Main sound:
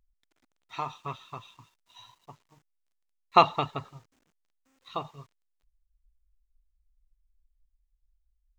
laughter